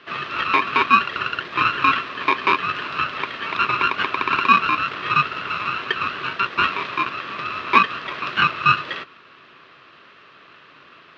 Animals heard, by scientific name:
Boana bischoffi